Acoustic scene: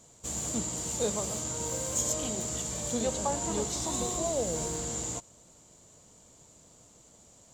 cafe